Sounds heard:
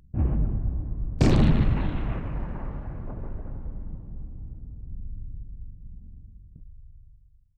gunshot and gunfire, explosion